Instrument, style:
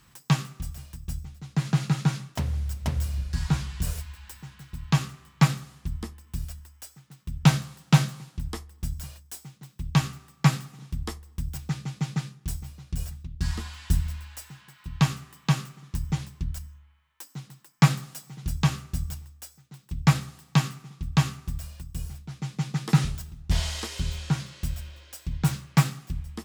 drum kit, funk